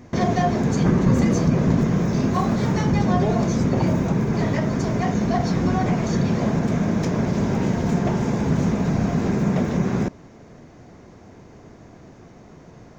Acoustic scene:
subway